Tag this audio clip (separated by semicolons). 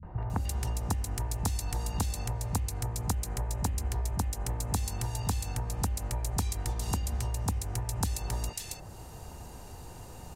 dance; runway-beat; high-fashion; loop; runway; fashion-beat; fashion; elegant; future; beat